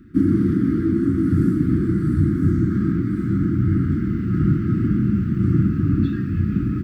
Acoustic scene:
subway